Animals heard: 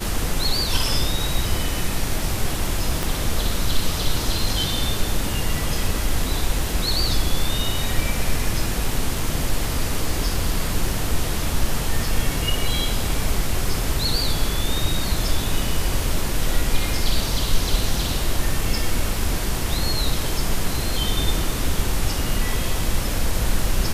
Eastern Wood pewee, Ovenbird, Unknown Mammal, Wood Thrush